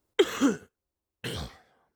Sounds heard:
cough, respiratory sounds